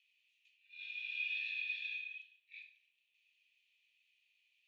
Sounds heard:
livestock and farm animals and working animals, animal